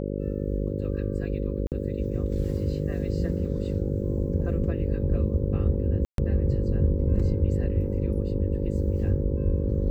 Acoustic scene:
car